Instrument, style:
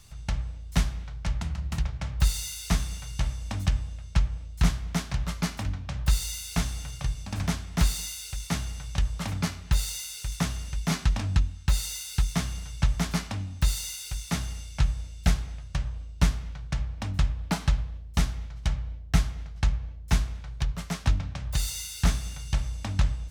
drum kit, jazz